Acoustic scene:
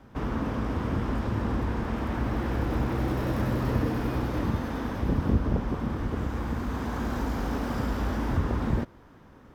street